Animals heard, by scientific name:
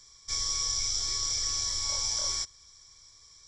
Boana lundii